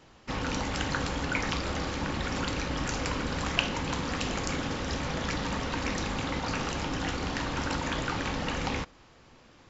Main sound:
pump